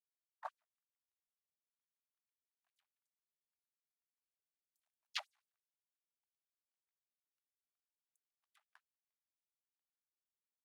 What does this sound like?
Exterior Prius door open close parking lot verby
Toyota Prius drivers side door opens and closes shot in an exterior covered parking lot.
door-close, door-open, Prius, Toyota